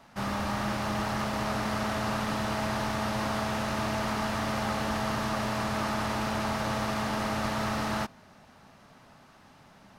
Recorded the sound of my CPU fan starting and shutting off.
Recorded with a Zoom H1